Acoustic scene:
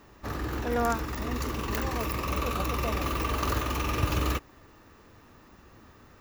street